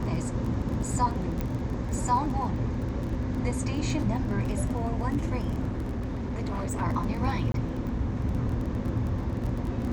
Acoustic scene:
subway